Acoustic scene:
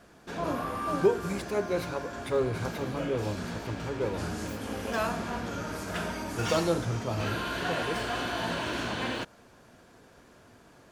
cafe